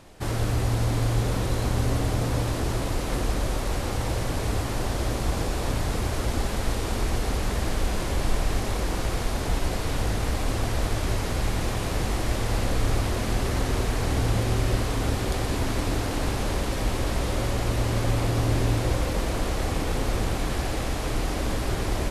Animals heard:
Eastern Wood-Pewee